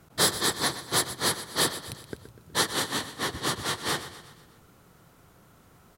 Sniffing Schnüffeln
Courious, Nose, Smell, Sniffing, Taste